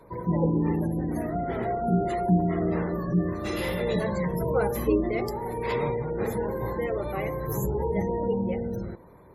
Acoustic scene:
crowded indoor